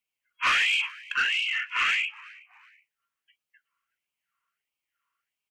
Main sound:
sniff